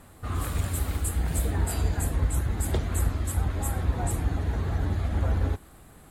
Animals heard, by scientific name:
Yoyetta celis